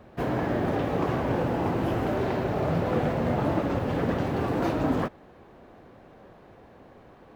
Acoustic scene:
crowded indoor